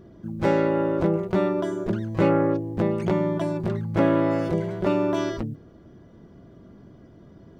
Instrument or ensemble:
acoustic guitar